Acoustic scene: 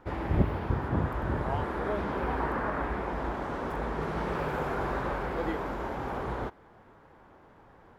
street